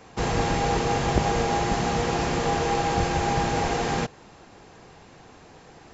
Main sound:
fan